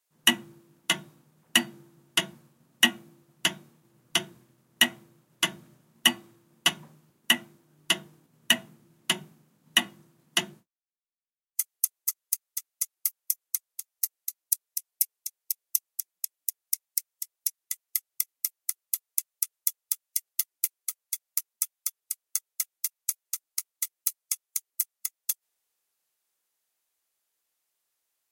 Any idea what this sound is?
Clock ticking
Selection of old clocks. all recorded in our own studio. Recording date december 2010
ambience, antique, clock, clockwork, grandfather-clock, loopable, mechanical, mechanism, old, pendulum, ticking, ticks, toy, wind-up